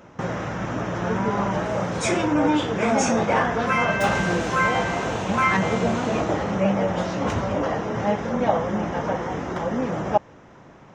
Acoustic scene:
subway